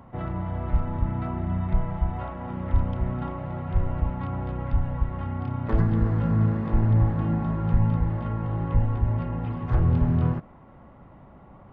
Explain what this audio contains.
hejdå - Depressive Guitar
bass, delay, depressve, drums, echo, guitar, no, reverb, sad, song, sound, whisle